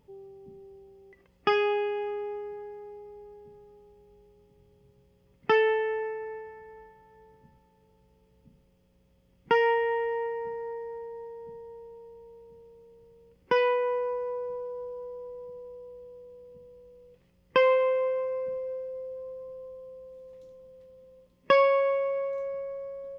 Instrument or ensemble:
electric guitar